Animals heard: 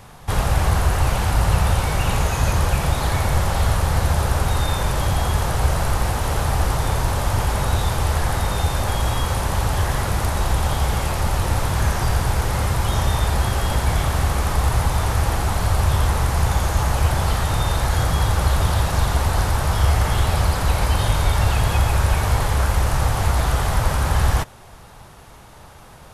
Baltimore Oriole, Black-capped Chickadee